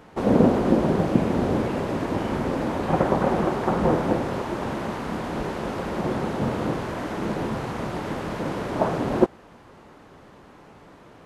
distant rumbling
distant thunder rumble in colorado